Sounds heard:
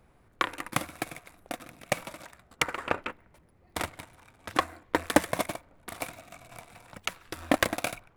skateboard, vehicle